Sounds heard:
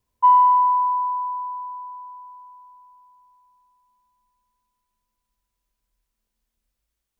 mallet percussion, percussion, musical instrument, music